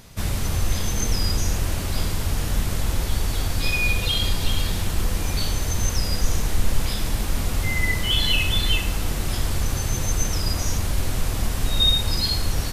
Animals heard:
Black-throated Green Warbler, Hairy Woodpecker, Hermit Thrush, Ovenbird